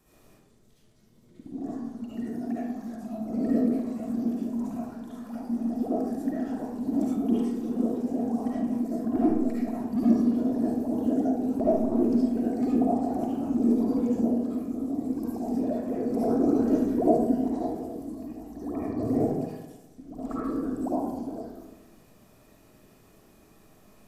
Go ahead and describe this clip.
Bubbles of a little underground stream below a rock in the forest near Bolzano/Italy, H2 built-in micro
bubble, bubbles, creek, field-recording, nature, river, stream, water